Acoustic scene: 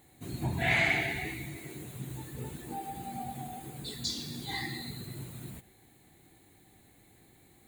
elevator